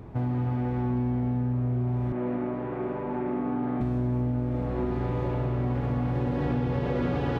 Suspense Orchestra Cluster. Key: Bm, 120 BPM